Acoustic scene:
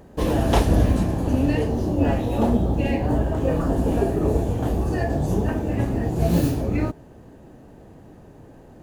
crowded indoor